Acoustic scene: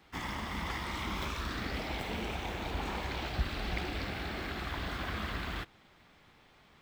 park